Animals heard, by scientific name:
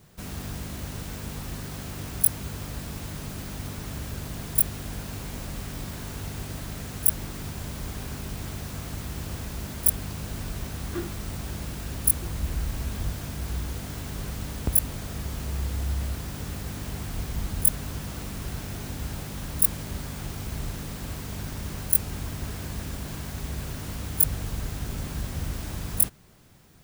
Pholidoptera griseoaptera